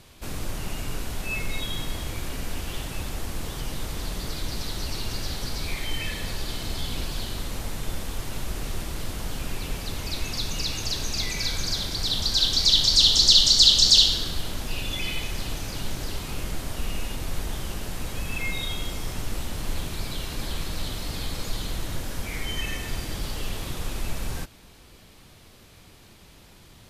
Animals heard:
American Robin, Ovenbird, Scarlet Tanager, Wood Thrush